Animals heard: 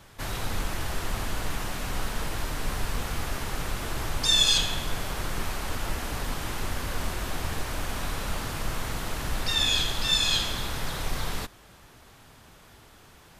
Blue Jay, Winter Wren